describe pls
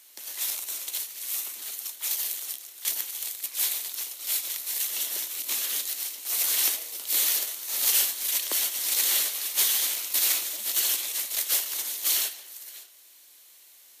walking-on-leaves, crunchy, day-time
Was walking through a sea of leaves during the Fall at Sugarloaf Mtn., decided to record some of it to keep! Recorded with an iPhone 6.